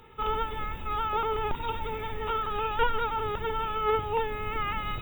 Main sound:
mosquito